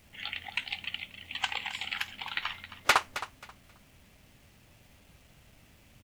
keyboard typing
A typing sound I made with a gaming keyboard.
business, clicking, computer, desktop, hacking, key, keyboard, keys, laptop, office, type, typing, work